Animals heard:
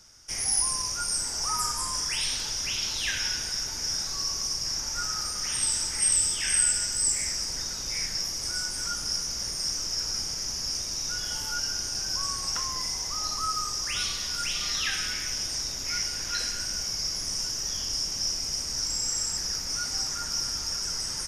Gray Antbird, Screaming Piha, Thrush-like Wren, White-throated Toucan, unidentified bird